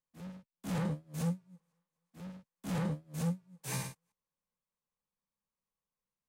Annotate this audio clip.
Computer beat Logic